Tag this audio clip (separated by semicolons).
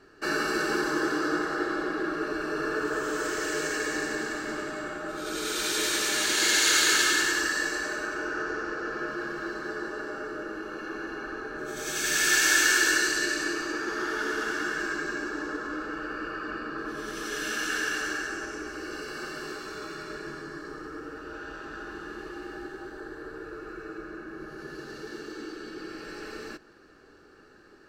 creepy; ghost; haunting; scary; whisper